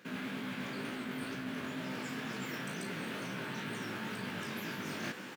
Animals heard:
Gray Catbird, Red-winged Blackbird